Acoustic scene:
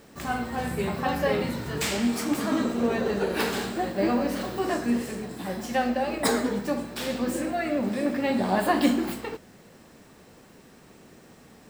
cafe